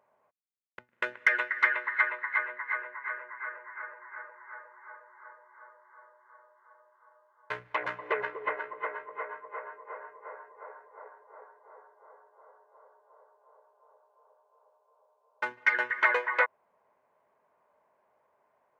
ae synthFxEcho 123bpm
echo, fx